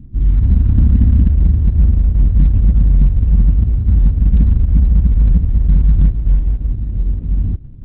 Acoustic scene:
car